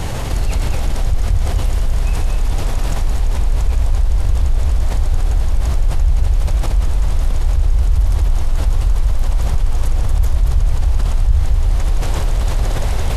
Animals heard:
Tufted Titmouse